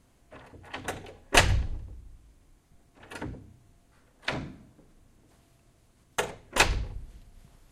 Door Open Close
This is a simple door opening and closing about three times. No creaking; very quiet door. Recorded with a Zoom H4.
Door, close, open